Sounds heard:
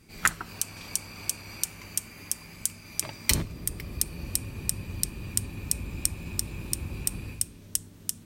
fire